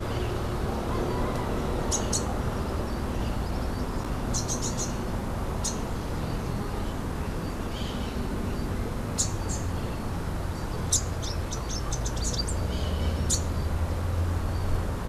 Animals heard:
Rufous-capped Warbler